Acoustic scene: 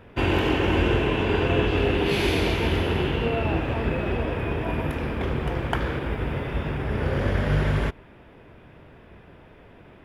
street